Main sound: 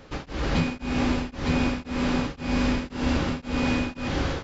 slide rail